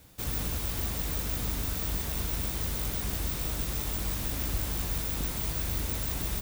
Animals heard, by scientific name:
Poecilimon ornatus